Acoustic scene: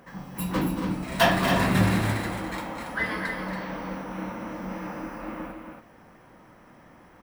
elevator